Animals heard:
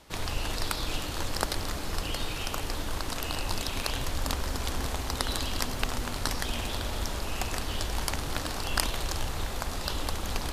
Red-eyed Vireo